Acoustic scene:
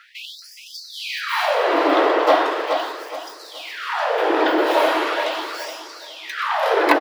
restaurant